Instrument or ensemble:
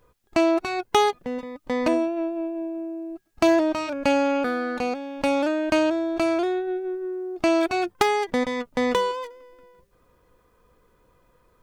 acoustic guitar